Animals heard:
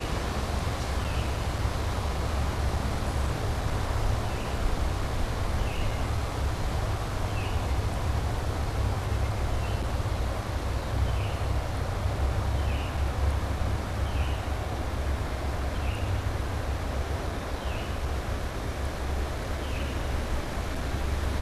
Baltimore Oriole